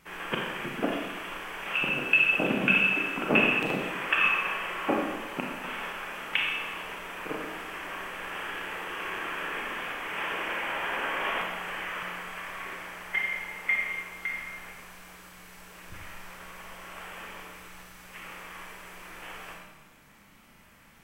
field-recording
Recorded on Samsung phone walking towards a construction site. Using phone only and then recorded with magnetic pickup into cool edit and mastered.
cell, test, phone, lofi, field-recording